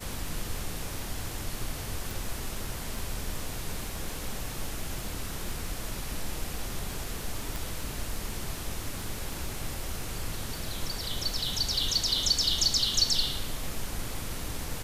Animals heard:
Ovenbird